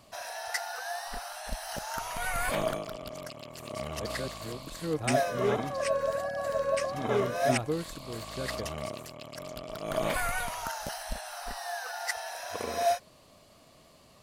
A short audio palindrome: The files sounds exactly the same when played in reverse.